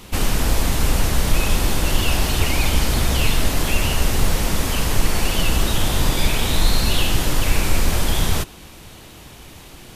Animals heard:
Black-throated Blue Warbler, Red-eyed Vireo, Scarlet Tanager